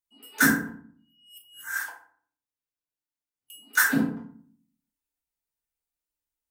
GIRARD Melissa 2020 2021 souffle
I create this sound with everyday objects ! It sounds mechanical and I love it.
Step by step :
- I recorded the sound of my inhaler
- I recorded a zip
- I duplicated it and slow it down
- I added the sound of a piece of metal against a mug
- I reversed all this sound
zip, pulling, pushing, draught, grind, industrial, metallic, zipper, robotic, acceleration, factory, push, mechanical